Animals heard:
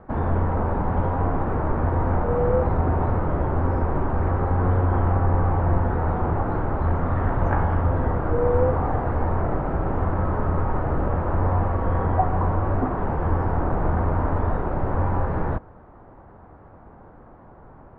Russet-backed Oropendola, White-tipped Dove